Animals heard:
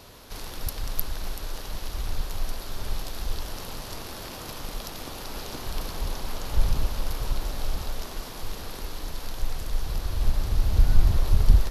Erckel's Francolin